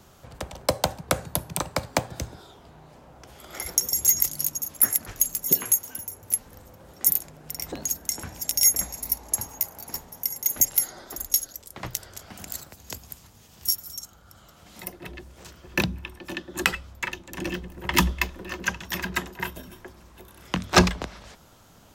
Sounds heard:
door open close, footsteps, keyboard typing, keychain